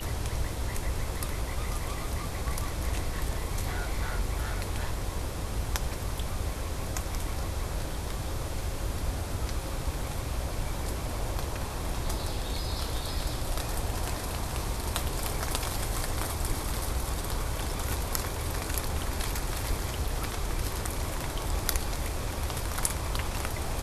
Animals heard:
Blue Jay, Common Yellowthroat